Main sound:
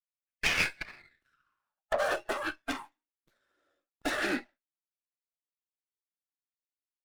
cough